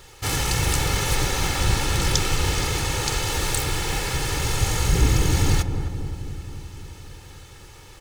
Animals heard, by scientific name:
Pteronemobius heydenii